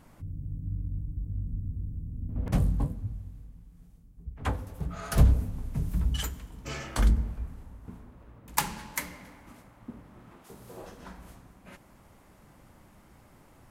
Old Lift
An old wooden and metal lift: entrance into the cabin, uphill and exit, with slamming doors. Recorded with Tascam DR-05. Edited with Audacity.
doors, wooden, lift